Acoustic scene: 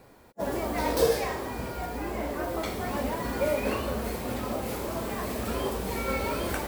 restaurant